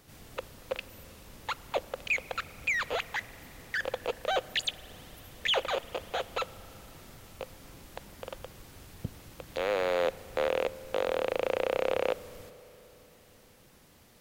Me playing on my crackle-box I made myself. Recorded on a cheap mic. 3.47 min of nice Samples. You need to cut by yourself.